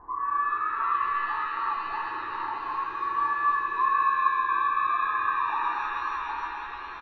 Alien Fox Bark
Elictronically altered fox barks - layered and modualted
SofT Hear the Quality
Alien, alien-fox, fauna, fox, Futuristic, Sound-Effects